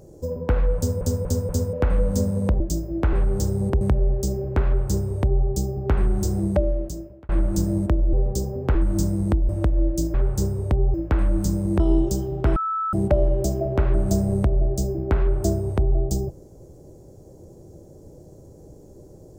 Eleonor's will. - Electronic track music.